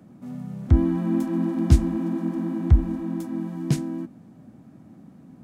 Fuzzy Lofi Synth Song
bg, lo-fi, seth, percussion-loop, relaxing, calm, lofi, loops, groovy, beat, electronic, song, beats, ambient, fuzz, fuzzy, background, loop, synth, music, noise